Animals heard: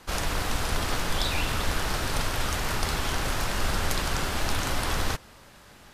Red-eyed Vireo